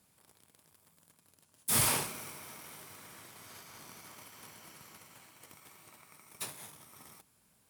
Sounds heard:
hiss